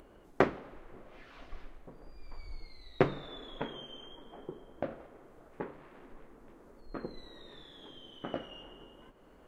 Fireworks, recorded with a Zoom H1.